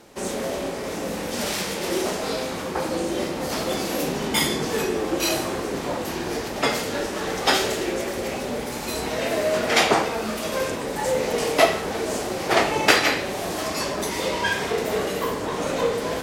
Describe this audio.
Done by layering recordings from 4 different places (canteen, cafe, 2 fast-food bars), EQ-ing and sending them into RVerb in Pro Tools. Contains few distinguishable words in Polish. Hope you like it.
Recorded with Zoom H4n (internal mic).